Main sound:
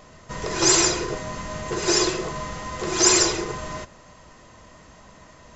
slide rail